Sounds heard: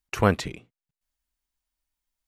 speech, human voice